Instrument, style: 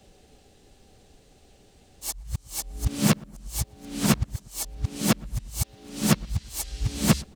drum kit, rock